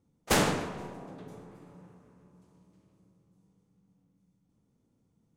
Piano Destruction - Crash
A partially destroyed piano pushed over and crashing to the ground. The recording is a little clipped/overloaded at the start but this is not terribly audible so the sound should still be useful. Recorded in 2001.
splintering, snap, keyboard, crash, smash, destruction, crack